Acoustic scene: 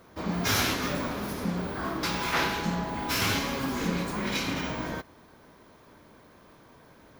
cafe